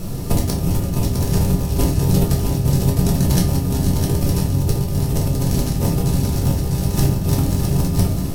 The hum of a domestic air cleaner. Recorded from the exhaust vent. The sound consists of the air stream, propeller and electrical arcing of the corona wire.